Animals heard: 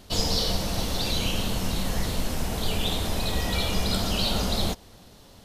Ovenbird, Red-eyed Vireo, Wood Thrush